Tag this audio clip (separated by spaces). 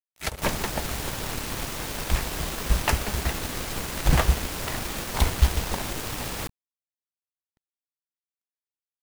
can trash bin thud noise